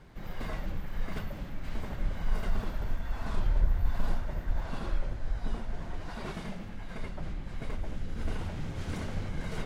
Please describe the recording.
Loco Passing
A stereo recording of a locomotive passing at speed at an intersection of road and rail. No , it is not the best recording. The opportunity presented itself so i had to make do with what was at hand. There is a bit of wind noise. Apologies